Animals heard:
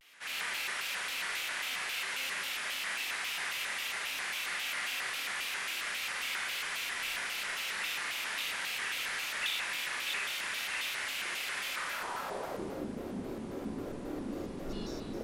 Chinese Hwamei, Hawaii Amakihi